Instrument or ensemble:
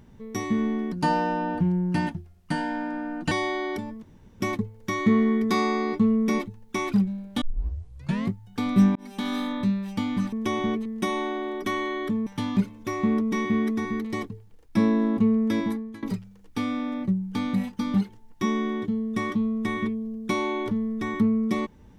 acoustic guitar